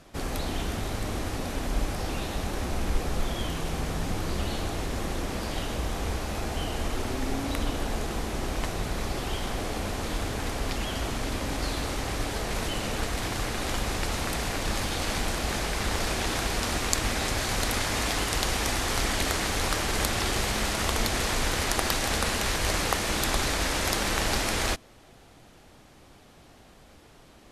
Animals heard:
Red-eyed Vireo